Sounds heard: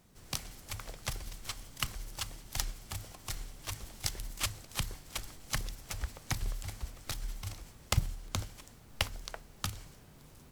run